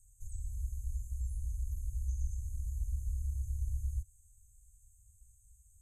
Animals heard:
Gray Catbird